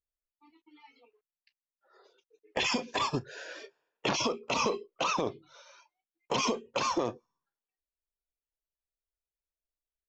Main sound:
cough